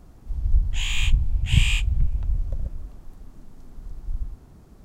Recording on the side of a mountain in the Alps
alps, nature, field-recording